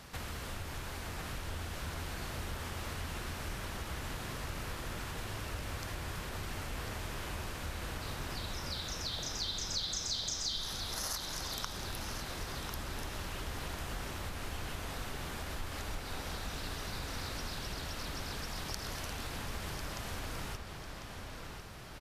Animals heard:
Ovenbird